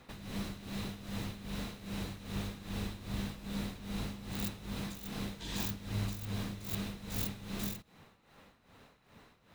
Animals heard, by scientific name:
Rhacocleis baccettii